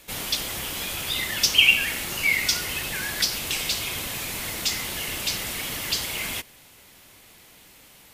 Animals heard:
Cape Robin-Chat